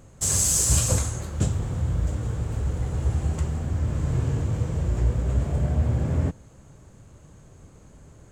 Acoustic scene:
bus